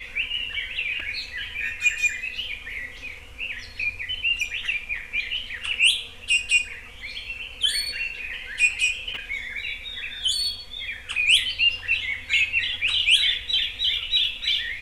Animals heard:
Hawaii Akepa, Iiwi, Red-billed Leiothrix